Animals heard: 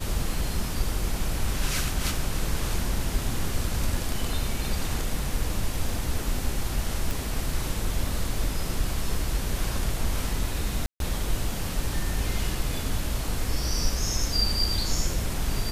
Black-throated Green Warbler, Hermit Thrush